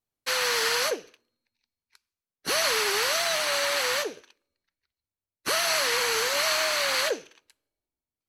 Straight die grinder - Atlas Copco g2412 - Grind 4
Atlas Copco g2412 straight die grinder grinding steel four times.
crafts, pneumatic-tools, 80bpm, motor, pneumatic, tools, work, 4bar, grind, straight-die-grinder, atlas-copco, metalwork, air-pressure, labor